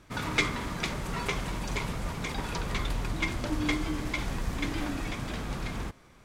The sound of some wind remaining after storm Alex in September 2020 in a South Brittany harbour. The wind blows through the shrouds. Recorded by me on a Tascam DR-05.